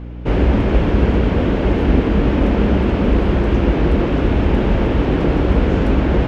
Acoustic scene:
subway